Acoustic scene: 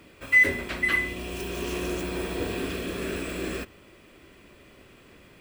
kitchen